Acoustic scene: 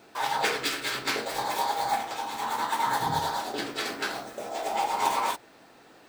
restroom